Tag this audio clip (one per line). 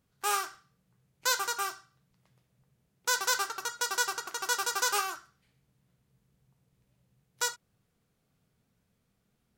Squeaky
Toy
Dog